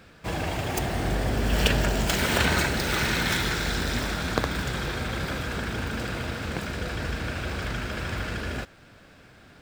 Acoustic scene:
residential area